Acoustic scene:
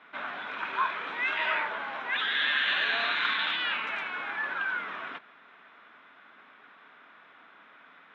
park